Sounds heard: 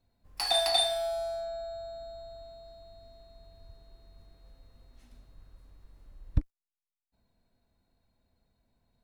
doorbell, door, domestic sounds and home sounds, alarm